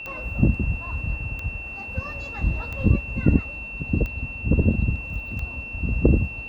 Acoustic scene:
residential area